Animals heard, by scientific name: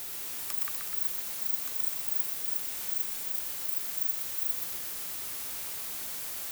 Baetica ustulata